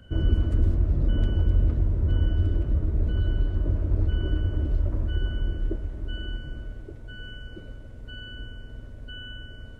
Seatbelt Light
A recording of the seat belt indicator going off while driving slowly.
car, indicator, seatbelt, recording, light